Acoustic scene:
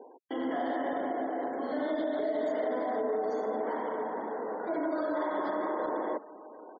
subway station